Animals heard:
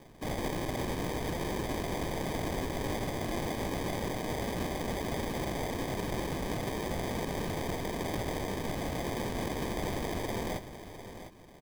Northern Cardinal